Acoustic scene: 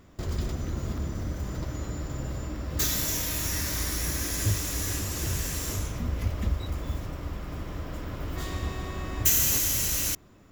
bus